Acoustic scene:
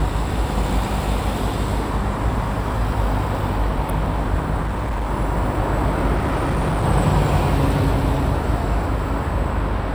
street